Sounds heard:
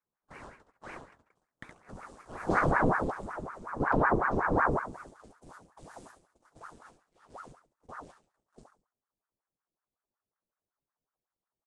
footsteps